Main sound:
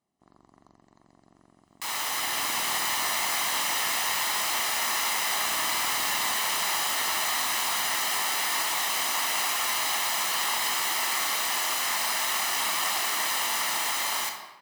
cat meow